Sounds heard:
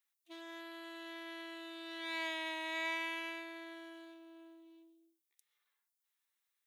wind instrument and woodwind instrument, musical instrument, music